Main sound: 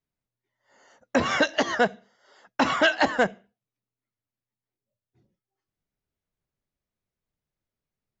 cough